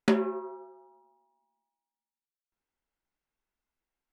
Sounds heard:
snare drum, drum, percussion, musical instrument, music